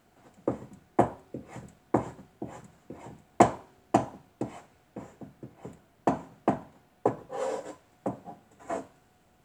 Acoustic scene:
kitchen